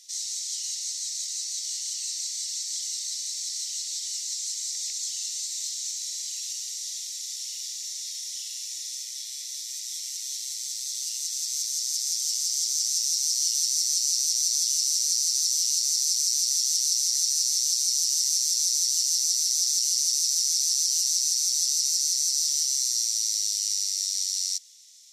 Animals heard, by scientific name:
Neotibicen linnei